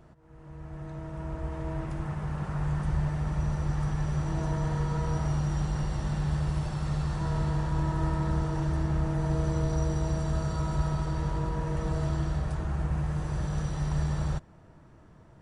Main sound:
train